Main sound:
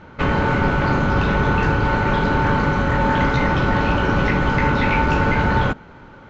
pump